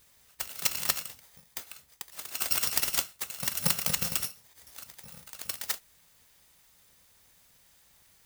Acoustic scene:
restroom